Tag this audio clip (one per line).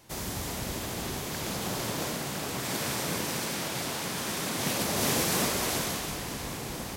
waves
heavy
beach